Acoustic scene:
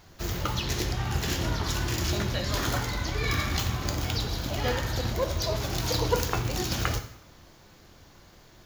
park